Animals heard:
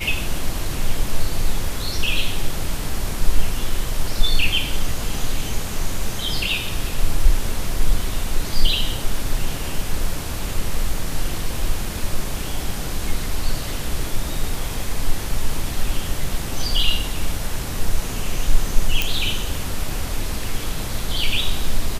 Black-and-white Warbler, Eastern Wood pewee, Red-eyed Vireo